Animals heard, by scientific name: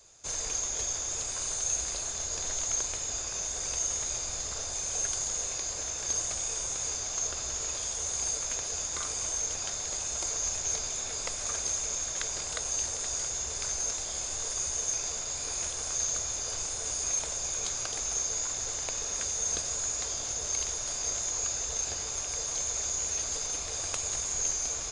Phyllomedusa distincta